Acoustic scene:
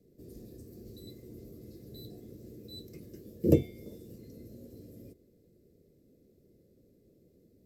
kitchen